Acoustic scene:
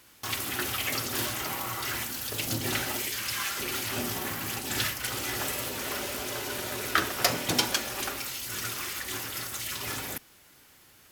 kitchen